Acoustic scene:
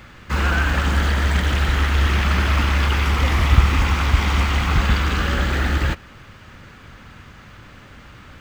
park